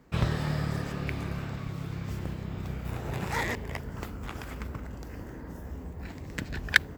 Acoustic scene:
street